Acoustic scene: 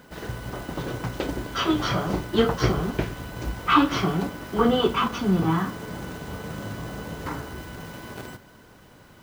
elevator